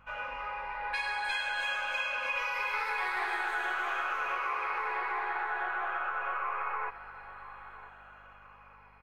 Session Three
Psychedelic (EXPERT MODE)
effect, psychedelic, rave, samples